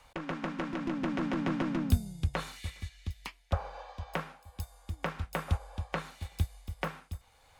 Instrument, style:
drum kit, blues